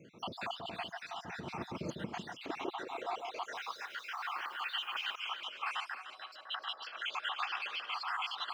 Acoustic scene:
subway station